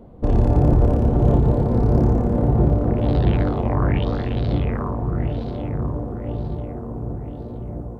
Deepened Hit
A hit taken from a mid track break in one of my recent works. It's 2 bass synths compressed and processed, with a harmonic ambient tone, and a 303 stab which is processed, delayed and stretched in the middle for continuity and good taste.
synthetic, hit, power, soundscape, textured, bass, processed, compressed, bed